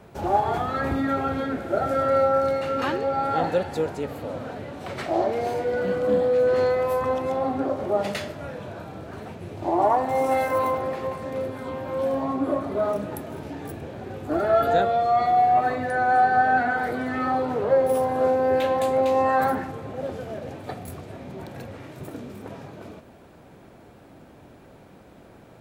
Muezzin Marrakech 1
Muezzin in Marrakech calling for prayer
Atmosphere, el, Fna, Jamaa, Marokko, Marrakech, Public, Travel